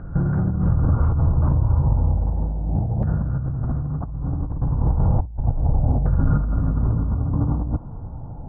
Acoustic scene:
bus